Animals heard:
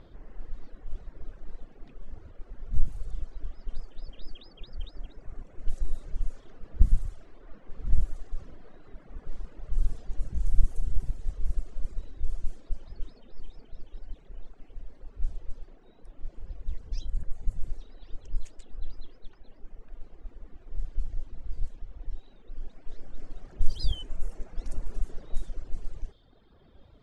Eurasian Skylark, Hawaii Amakihi, Warbling White-eye